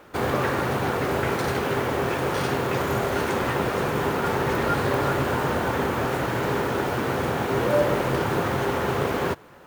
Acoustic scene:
residential area